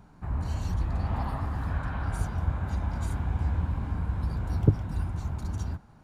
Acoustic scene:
car